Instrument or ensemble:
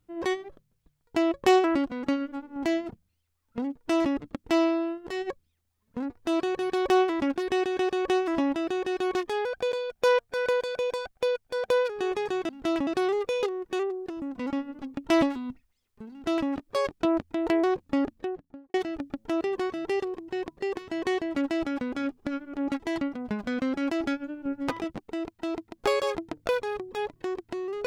acoustic guitar